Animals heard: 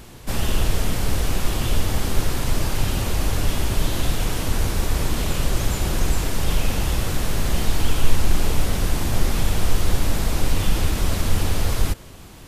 Blackburnian Warbler, Red-eyed Vireo